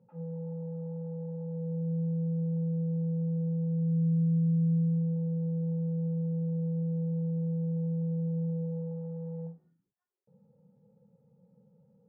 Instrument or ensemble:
renaissance organ